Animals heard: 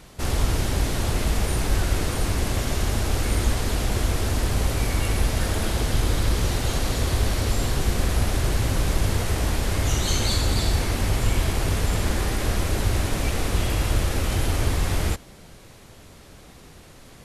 American Robin, Wood Thrush